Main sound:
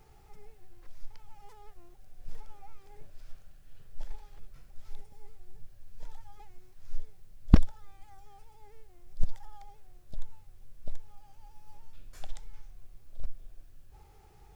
mosquito